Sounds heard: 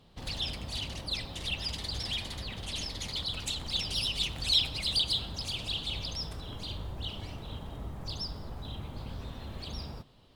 chirp and tweet, bird vocalization and bird call and bird song, bird, wild animals, animal